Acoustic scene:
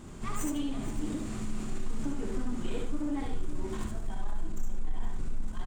bus